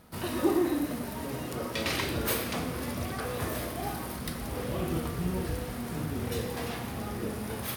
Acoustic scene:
restaurant